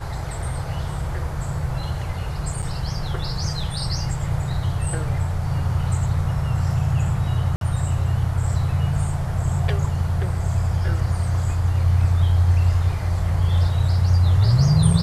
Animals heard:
Common Yellowthroat, Gray Catbird, unidentified bird